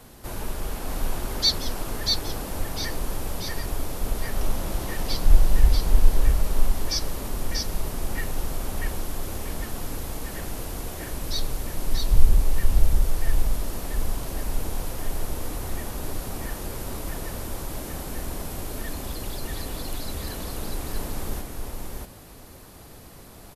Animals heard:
Erckel's Francolin, Hawaii Amakihi